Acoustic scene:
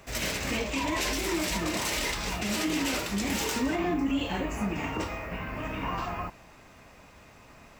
crowded indoor